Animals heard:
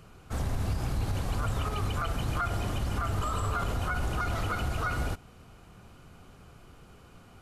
Canada Goose, Northern Flicker